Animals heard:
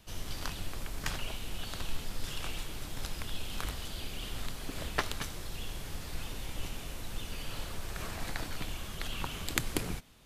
Red-eyed Vireo